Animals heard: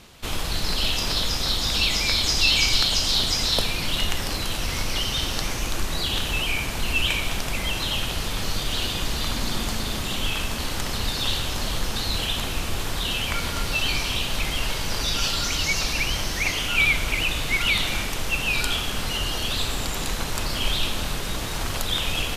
American Crow, American Robin, Black-capped Chickadee, Black-throated Blue Warbler, Eastern Wood pewee, Ovenbird, Red-eyed Vireo, Rose-breasted Grosbeak